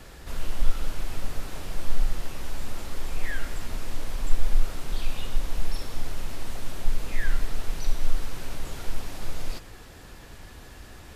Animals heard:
American Crow, Hairy Woodpecker, Red-eyed Vireo, Scarlet Tanager, Veery